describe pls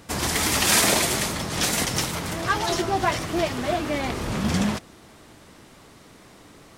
Asda car park
Short sound of the car park at Asda, there's cars driving past, trolleys being wheeled over cobbled paths (big thump noise) and other noises.